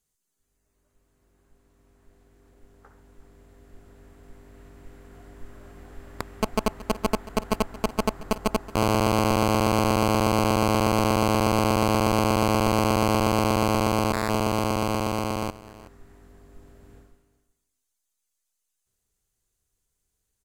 cell phone interference with speaker
The sound of and interference between a phona and a speaker.
phone, interference, UPF-CS13, campus-upf, speaker